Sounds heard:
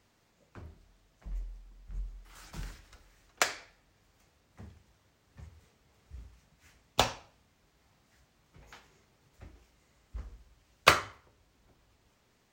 footsteps, light switch